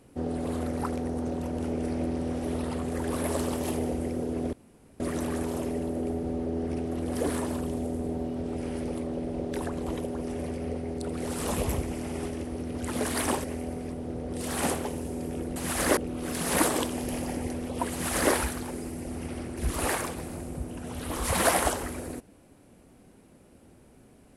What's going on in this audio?
Motor Boat Sound Effect
Small Boat Engine
Hi friends, YOU ARE INVITED to check out the video of this sound
machine, boat